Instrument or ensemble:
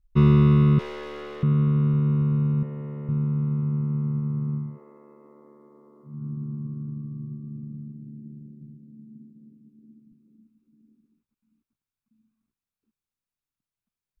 harpsichord